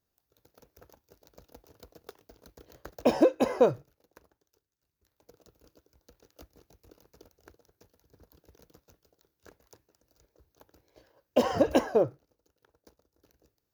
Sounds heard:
keyboard typing